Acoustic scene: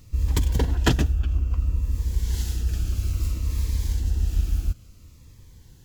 car